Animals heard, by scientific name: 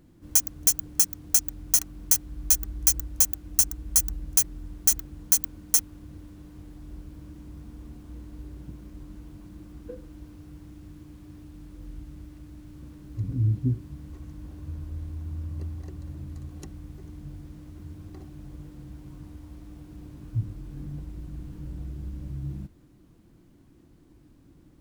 Isophya camptoxypha